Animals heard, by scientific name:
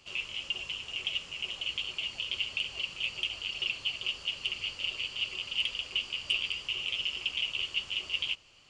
Boana faber, Elachistocleis bicolor, Physalaemus cuvieri, Sphaenorhynchus surdus